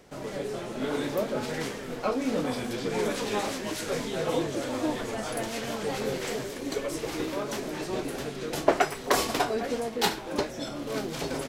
recorded inside of a teashop in paris.
tea, people, talking, interior, french, store, shop, paris